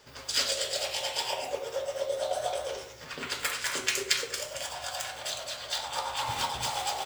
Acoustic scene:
restroom